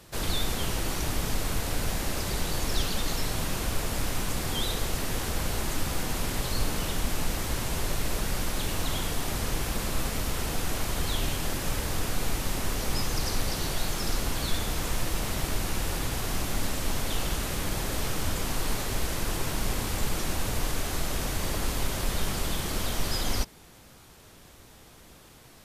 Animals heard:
Blue-headed Vireo, Canada Warbler, Ovenbird